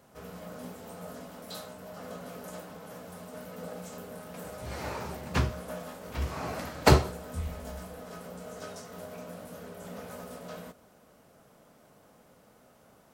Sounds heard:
running water, wardrobe drawer open close